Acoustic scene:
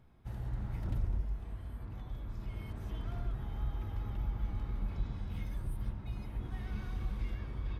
car